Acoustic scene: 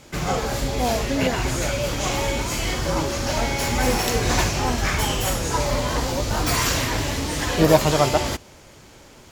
restaurant